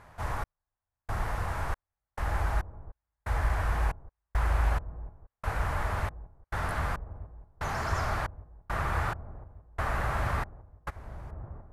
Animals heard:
Chestnut-sided Warbler